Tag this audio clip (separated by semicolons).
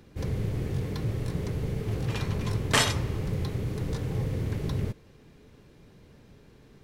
hall; hum; ambience; jail; prison